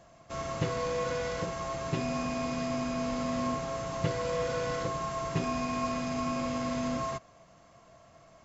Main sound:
slide rail